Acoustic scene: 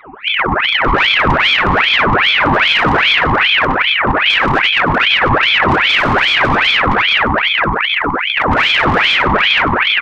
park